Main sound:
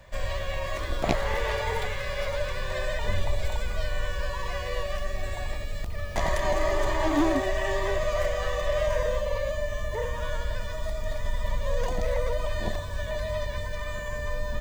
mosquito